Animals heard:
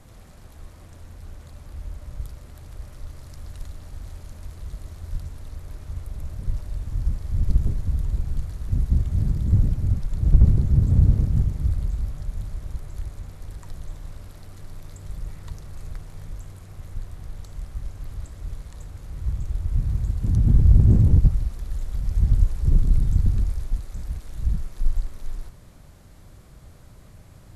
Northern Cardinal